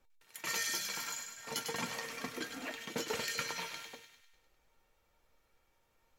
bouchnutí se židlí 2
bouchnutí se židlí
wood, slam, chair, wooden